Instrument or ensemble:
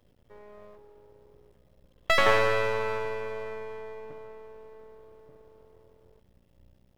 electric guitar